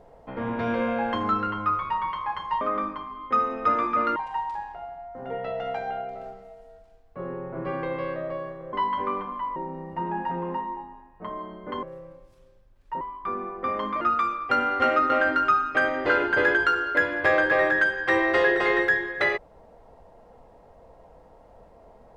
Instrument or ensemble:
solo piano